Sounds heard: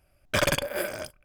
burping and eructation